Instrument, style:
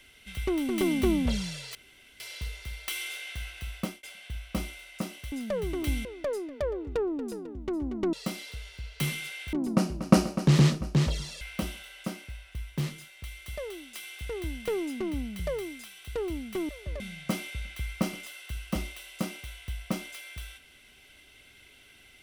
drum kit, latin